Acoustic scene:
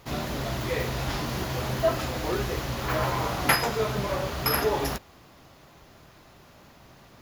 restaurant